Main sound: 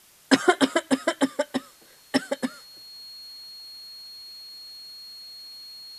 cough